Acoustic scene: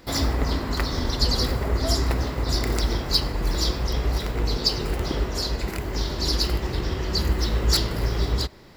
park